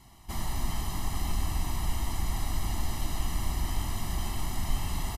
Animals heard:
Red-breasted Nuthatch